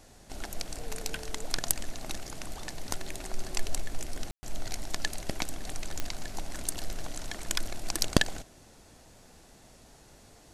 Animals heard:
Hawaiian Petrel